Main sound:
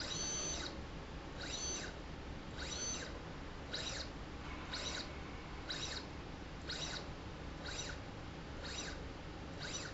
slide rail